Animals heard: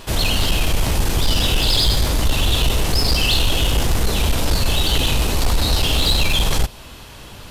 Red-eyed Vireo